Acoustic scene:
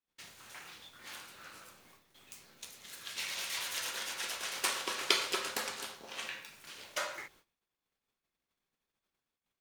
restroom